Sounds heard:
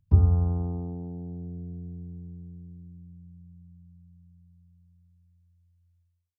bowed string instrument, musical instrument, music